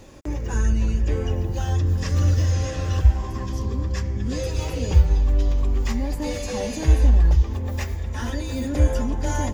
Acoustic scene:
car